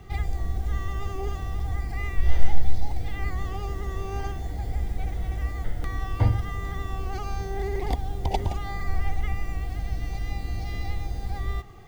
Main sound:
mosquito